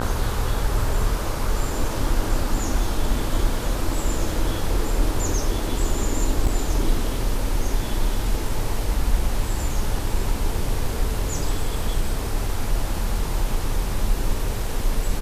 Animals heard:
Black-capped Chickadee, Nashville Warbler, Ovenbird